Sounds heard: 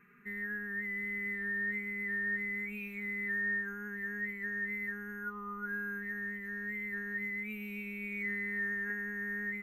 singing, human voice